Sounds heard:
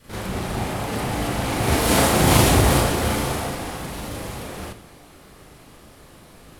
waves and surf, ocean, water